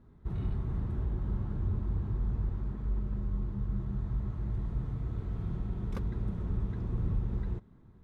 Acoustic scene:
car